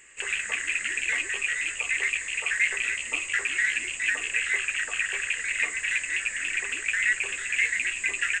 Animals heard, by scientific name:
Boana bischoffi, Boana faber, Leptodactylus latrans, Sphaenorhynchus surdus